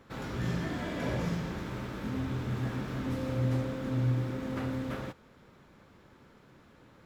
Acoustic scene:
cafe